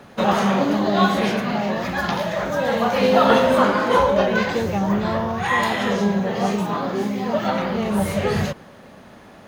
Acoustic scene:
crowded indoor